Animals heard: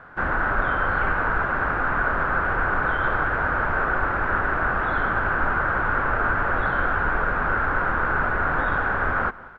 Blue-headed Vireo